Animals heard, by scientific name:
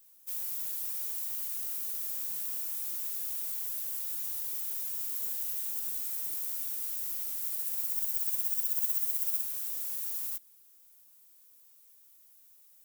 Omocestus bolivari